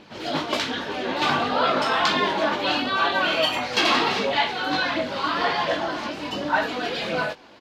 Thailand crowd int medium active young people Belgian tourists eating at roadside restaurant heavy walla, cutlery, and steps movement closer perspective +nearby passing traffic near end
field-recording, roadside, walla, restaurant